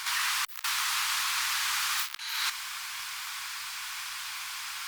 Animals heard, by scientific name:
Poecilimon gracilis